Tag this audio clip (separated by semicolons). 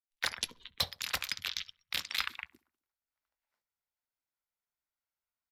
rocks; tumble; dropped